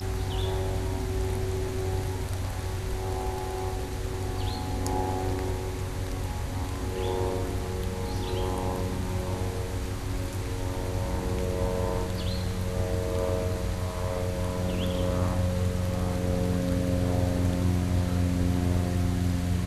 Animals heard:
Red-eyed Vireo